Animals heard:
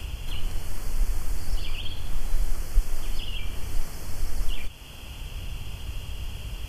Eastern Wood pewee, Red-eyed Vireo